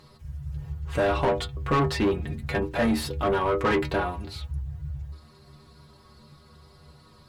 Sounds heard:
speech, human voice